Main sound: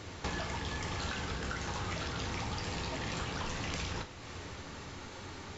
pump